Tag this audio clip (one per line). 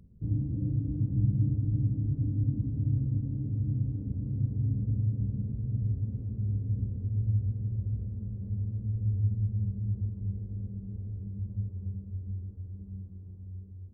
ambient
drone
reaktor
soundscape
space
sweep